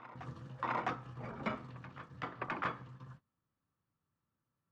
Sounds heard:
cutlery dishes, running water